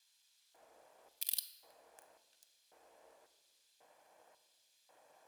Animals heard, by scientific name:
Pholidoptera littoralis